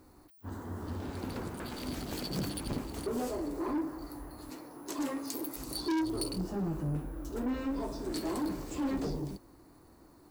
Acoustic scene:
elevator